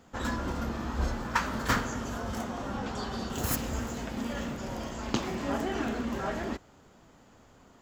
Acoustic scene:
crowded indoor